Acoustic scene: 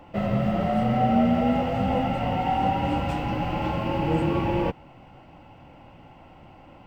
subway